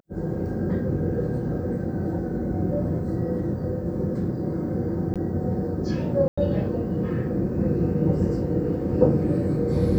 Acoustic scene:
subway